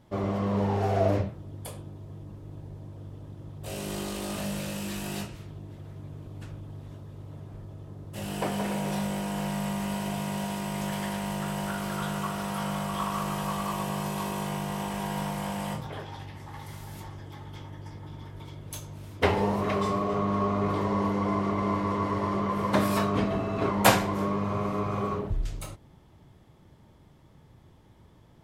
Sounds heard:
coffee machine